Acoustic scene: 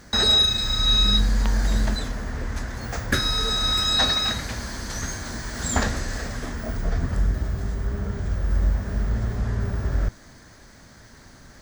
bus